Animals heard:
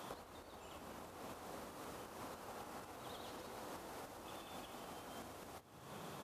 Black-capped Chickadee, Red-eyed Vireo